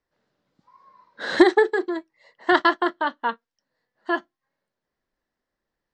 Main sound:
laughter